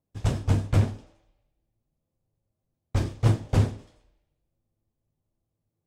190318 pounding banging wood door close distant, mono, KMR82i
Pounding on sliding door from different perspectives, foley. Neumann KMR82i.
bang, door, knock, pound